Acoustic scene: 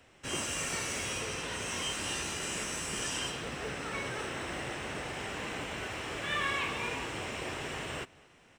residential area